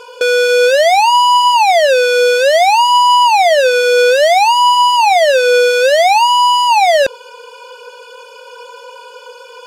22 SIREN 8VA
22, 8va, free, mills, mojo-mills, mono, phone, ring, ring-tone, siren, tone